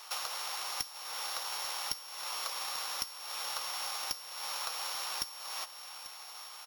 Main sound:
valve